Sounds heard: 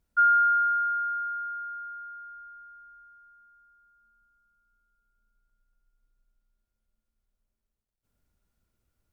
mallet percussion, percussion, musical instrument, music